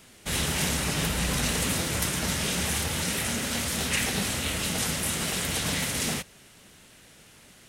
[008] Via Giovanni Bovio (Evening/Rainy)
date: 2011, 30th Dec.
time: 06:20 PM
gear: Zoom H4 + Rycote MINI Windjammer
place: Castellammare del Golfo (Trapani)
description: Recording from inside to the Via Giovanni Bovio while it's raining.
Castellammare-del-golfo, Trapani, bells, drops, people, rainy-day, rural